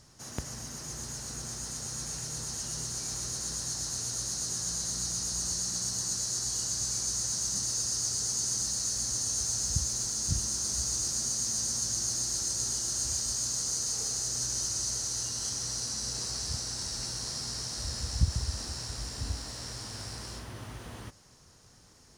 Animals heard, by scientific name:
Neotibicen linnei